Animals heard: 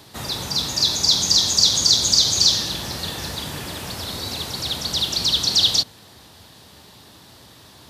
Hermit Thrush, Ovenbird